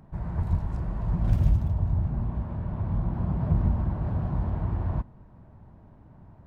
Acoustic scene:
car